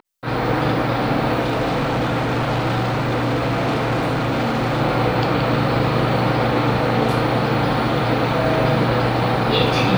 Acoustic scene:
elevator